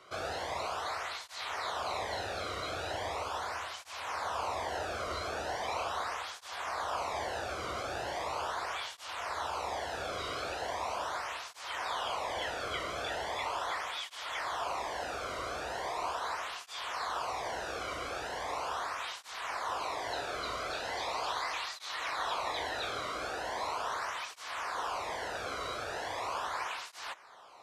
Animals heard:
Northern Cardinal